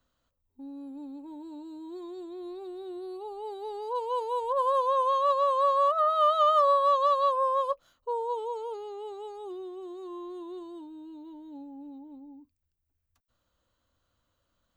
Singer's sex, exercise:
female, scales